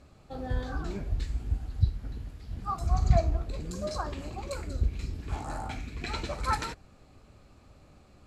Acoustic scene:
park